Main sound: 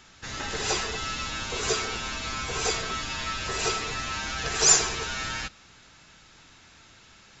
slide rail